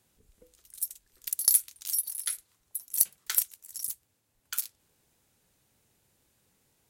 Dog leash
cz, czech, dog, panska